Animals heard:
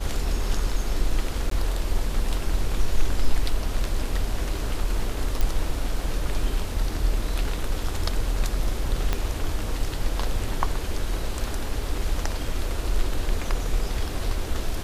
American Redstart, Black-and-white Warbler